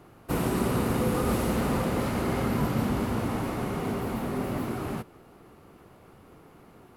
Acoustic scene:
subway station